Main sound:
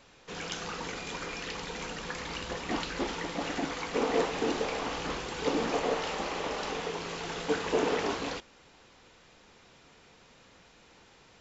pump